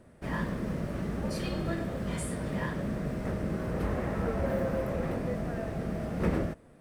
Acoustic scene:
subway